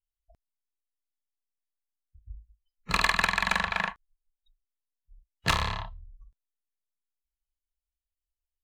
Short twangs cleaned
Twanging a table knife on a desk, recorded with Minidisc and condenser mic indoors, approx 6" distance. Background noise removed with Audacity. Short metallic vibrating noises.
boing, knife, metal, twang, vibration